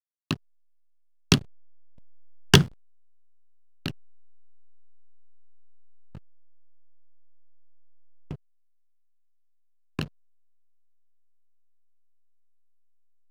Picking up and setting down a plastic bottle on a wood surface. More diverse handling sounds towards the end of the sample.